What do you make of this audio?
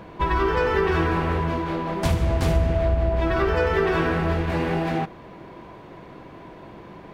Epic SoundtrackChase
This music clip can best be used as an action movie or gaming sequence. Very dramatic and intense. Was made with Music Maker Jam.